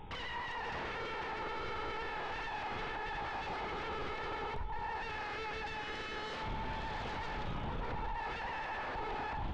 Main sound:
mosquito